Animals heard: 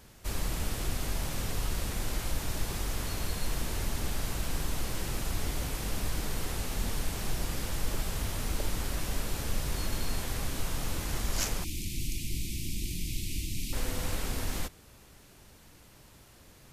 Black-throated Green Warbler